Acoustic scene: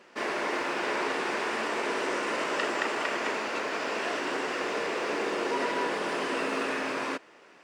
street